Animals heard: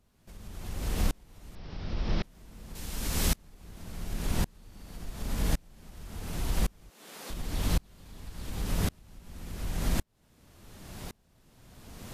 Black-throated Green Warbler, Ovenbird